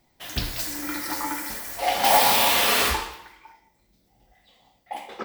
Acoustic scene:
restroom